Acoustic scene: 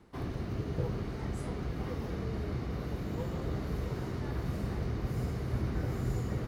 subway